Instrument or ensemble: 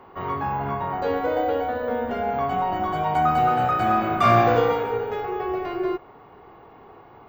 solo piano